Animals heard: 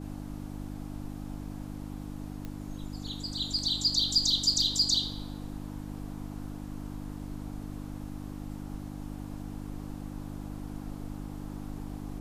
Blackburnian Warbler, Ovenbird